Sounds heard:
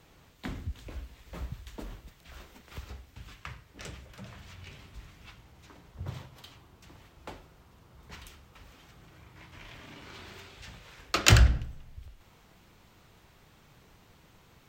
door open close, footsteps